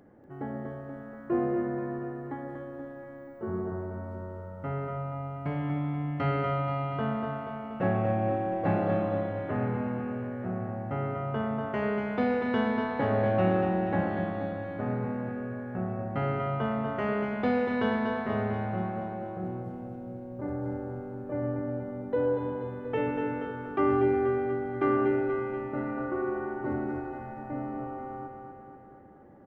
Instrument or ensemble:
solo piano